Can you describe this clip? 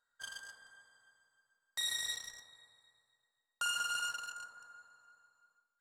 electronic bells
synthesized bells no resonance
electronic, high-pitch